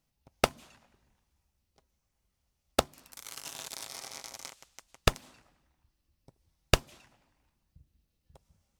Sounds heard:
fireworks, explosion